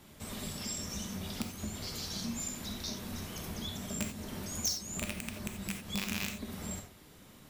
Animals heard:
Tawny-flanked Prinia